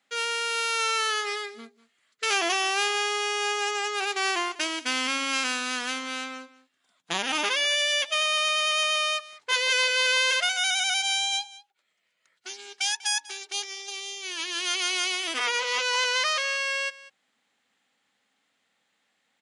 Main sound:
saxophone